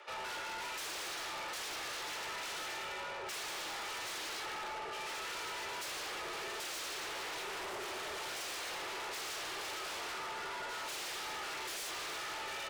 20090419.san.pedro.bells
The bells of San Pedro church, Seville. Shure WL183 into Fel preamp, Edirol R09 recorder
bells, church, field-recording, seville